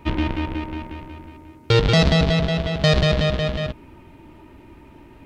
sh101modmelo4
Roand sh101 through springreverb
springreverb, synthesizer, sh101